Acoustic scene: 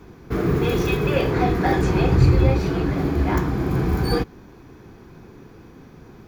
subway